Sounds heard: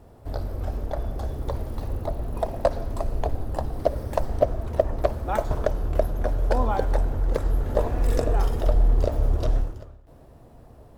livestock and farm animals and working animals, animal